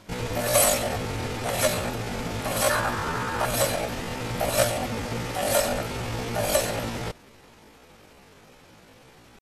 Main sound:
slide rail